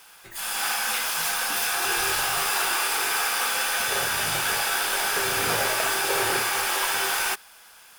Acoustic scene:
restroom